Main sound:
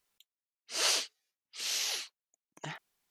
sniff